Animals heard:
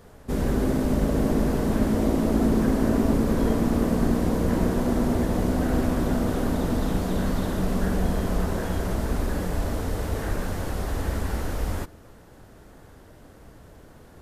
Blue Jay, Ovenbird